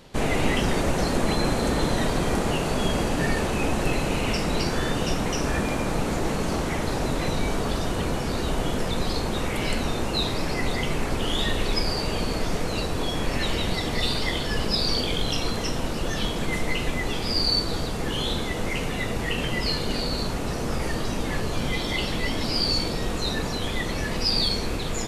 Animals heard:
Apapane, Hawaii Amakihi, Iiwi